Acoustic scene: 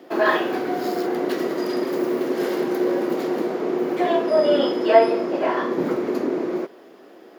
subway